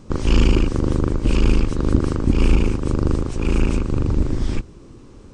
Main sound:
cat meow